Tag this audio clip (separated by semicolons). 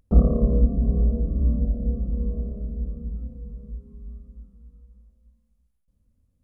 deep; dark; processed; fx-sound; rubberband; hit; dusk; metal; long-decay; space